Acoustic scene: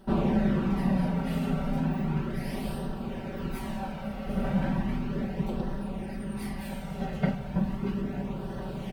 bus